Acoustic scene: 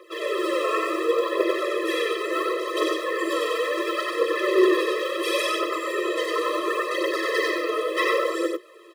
crowded indoor